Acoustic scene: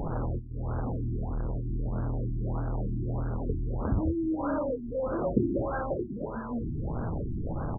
kitchen